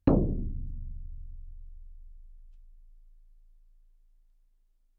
Shaman Hand Frame Drum 10 02
Shaman Hand Frame Drum
Studio Recording
Rode NT1000
AKG C1000s
Clock Audio C 009E-RF Boundary Microphone
Reaper DAW
hand, shamanic, percussion, drums, percs, bodhran